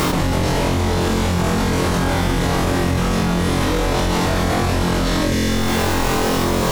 inside of the Paris metro.
doors, metro, people, subway, talking, urban